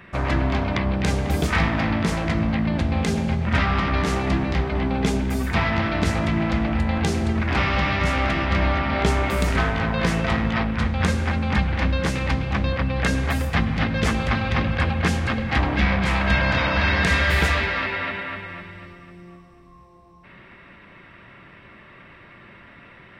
Ambient Space Sounding Track
Ambient, background, cinematic, cinimatic, dramatic, film, free, track